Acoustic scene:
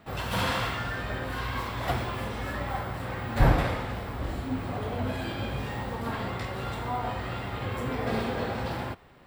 cafe